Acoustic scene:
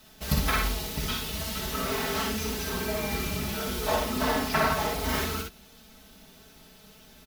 restaurant